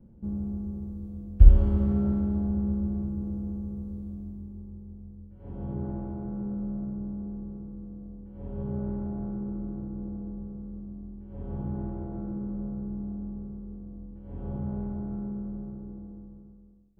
Dark Bells
sound-design, bells